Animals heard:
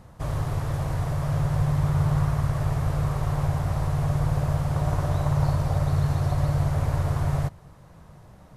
American Goldfinch